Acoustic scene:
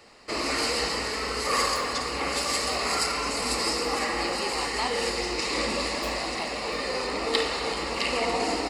subway station